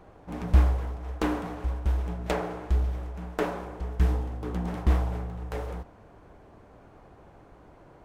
5/8 slow daf rythm with rode NT4 mic, presonus preamp
frame, orient, daf, odd, drums